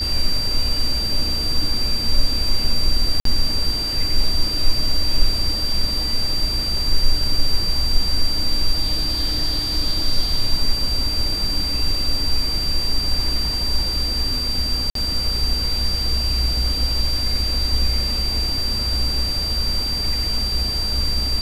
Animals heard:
Ovenbird